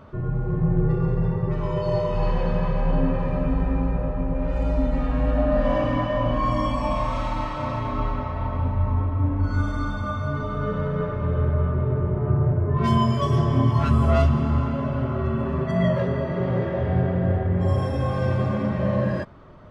Synthesized scraping and howling sounds.